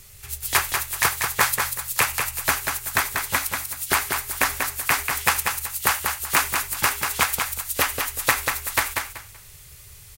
Jerusalema 124 bpm - Percussion
This is a mix of my percussion recordings to the song Jerusalema by Master KG.
Contains: djembe x 4 (2x doubled), shaker, shekere, TheNight, cowbell, Birds.